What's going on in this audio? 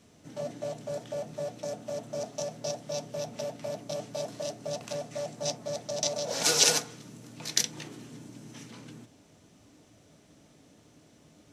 Receipt Printing
The local library has a printer whose noise I thought was quite unique. I forgot to record it the first time, so the second time I checked out books I made sure to record it.
There's a little bit of background noise, but it is a public library.
I'd love to hear where it ends up]
ambience, field-recording, library, receipt